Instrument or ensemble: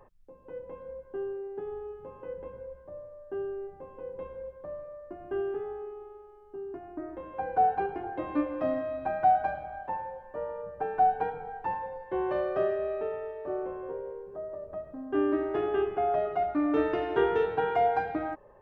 solo piano